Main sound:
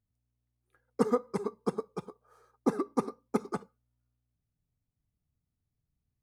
cough